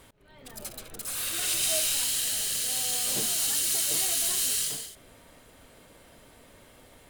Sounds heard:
hiss